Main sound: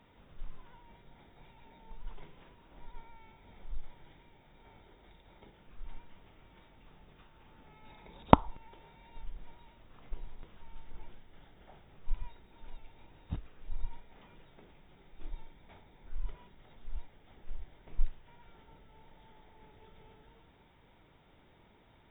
mosquito